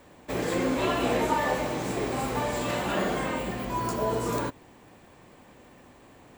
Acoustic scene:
cafe